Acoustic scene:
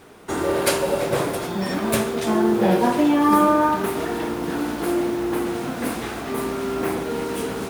crowded indoor